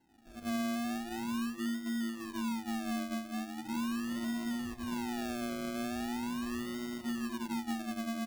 Dartmouth Noon Whistle
This a recording that I made in 1984 of the Noon Whistle at Dartmouth College, Hanover, NH. It was originally recorded to audio cassette using a JVC Boom Box (with built-in microphones).
dartmouth-college, ambient, field-recording, steam-whistle